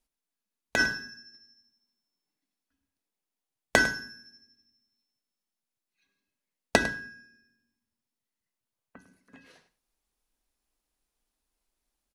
Anvil - Lokomo A 100 kg - Forging extremely hot steel 4 times
Forging white glow hot steel on a Lokomo A 100 kg anvil four times with a hammer.
4bar, 80bpm, anvil, blacksmith, crafts, extremely-hot, forging, hot-steel, impact, iron, labor, lokomo, loop, metallic, metal-on-metal, metalwork, smithy, steel, tools, white-glow, work